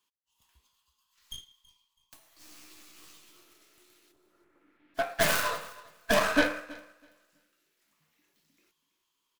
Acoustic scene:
restroom